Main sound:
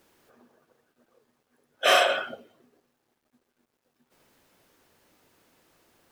sigh